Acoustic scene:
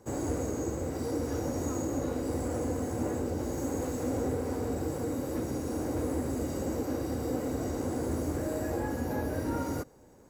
subway